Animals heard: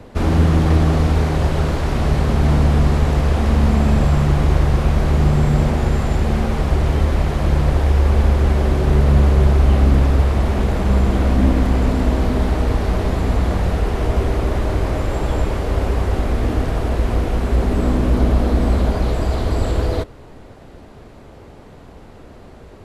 Cedar Waxwing, Ovenbird